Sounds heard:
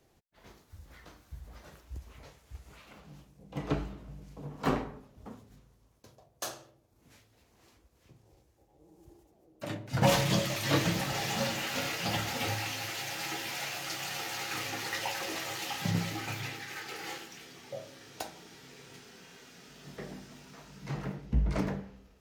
door open close, light switch, toilet flushing